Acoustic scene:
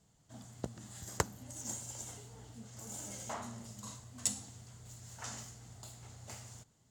restaurant